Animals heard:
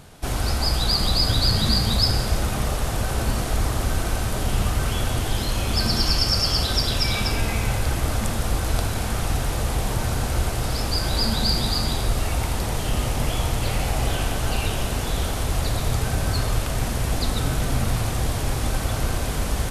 American Goldfinch